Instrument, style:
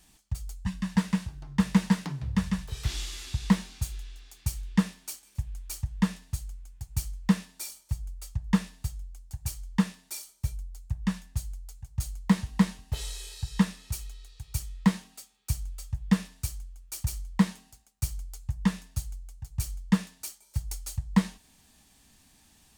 drum kit, rock